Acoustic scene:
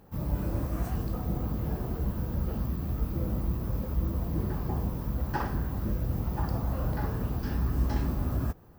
residential area